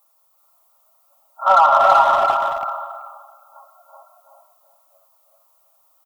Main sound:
sigh